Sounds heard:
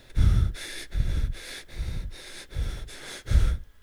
breathing, respiratory sounds